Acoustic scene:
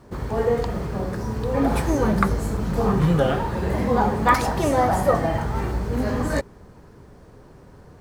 restaurant